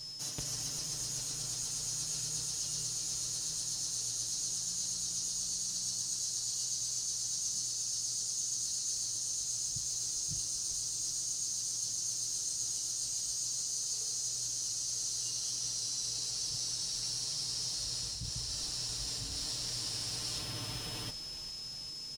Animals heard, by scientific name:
Neotibicen linnei